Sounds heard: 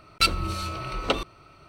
printer, mechanisms